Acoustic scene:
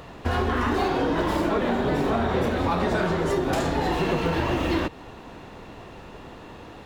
cafe